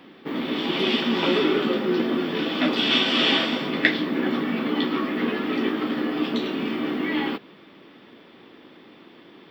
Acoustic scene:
park